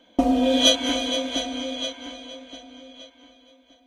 Alchemy Short FX 01
Sound generated in Alchemy synthesizer recorded to disk in Logic Pro X. Using Sample-based synthesis with two oscillators through its own four-bus effects engine.
fx, alchemy